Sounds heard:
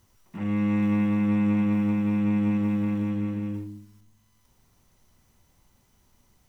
bowed string instrument, musical instrument, music